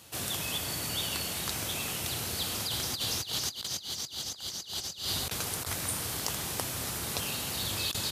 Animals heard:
Black-throated Green Warbler, Ovenbird, Scarlet Tanager